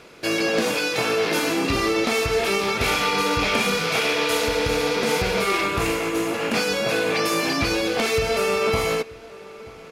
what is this
Ableton Live rock garage jam
THis is simple rock-guitar improvisation at home with abletone life. Gnashing guitar riffs and melodic solo part.
Key - A.
Tempo - 81 bpm.